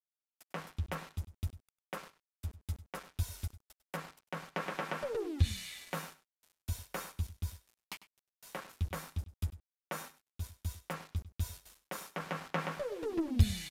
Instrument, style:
drum kit, rock